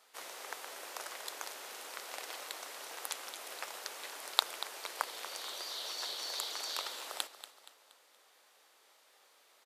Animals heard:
Ovenbird